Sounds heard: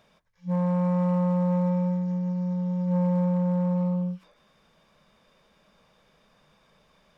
wind instrument and woodwind instrument, musical instrument, music